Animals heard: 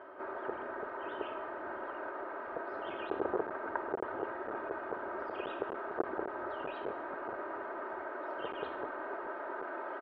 Ovenbird, Red-eyed Vireo